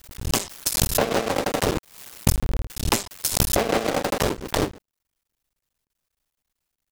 Drum Synth
Sample processing with drums and synths
Synth, Sampled, Loop, Drum